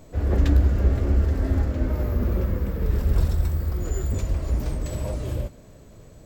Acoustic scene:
bus